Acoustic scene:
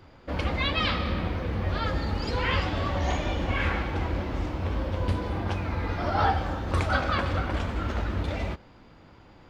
park